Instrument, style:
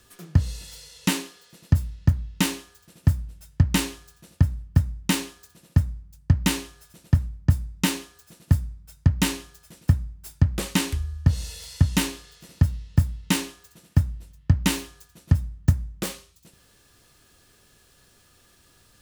drum kit, rock